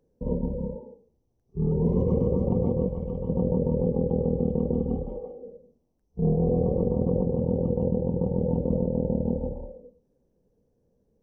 Underwater Dragon-like Monster Growl
This is my homemade leviathan sound.
:D